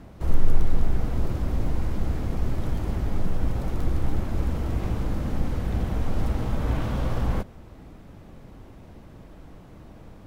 121203 01 Winter city at night from the second floor, it is snowing, passing cars
Winter city moscow at night from the second floor, it is snowing, passing cars
Recorded mono with sennheiser mkh 816t and rycote
city, snow, night, winter, moscow